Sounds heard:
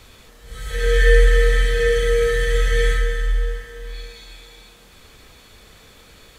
glass